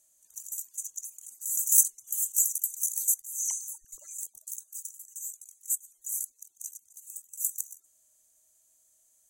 jangly ode
jingling keys while blowing into a bottle
harmonics, metal-keys